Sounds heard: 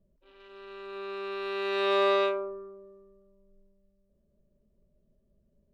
bowed string instrument, musical instrument, music